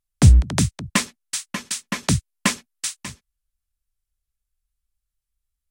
Rolling Trance Beat
A clubby trance beat. Check out others in my "MISC Beat Pack"
Club, Dance, House, Trance